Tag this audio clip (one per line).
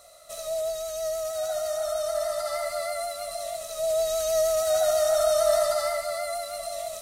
cat
granular
timestretch